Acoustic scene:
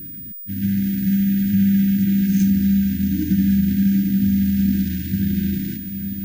restaurant